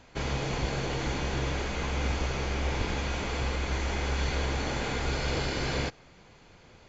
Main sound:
fan